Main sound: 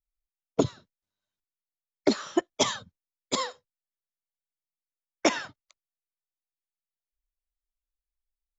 cough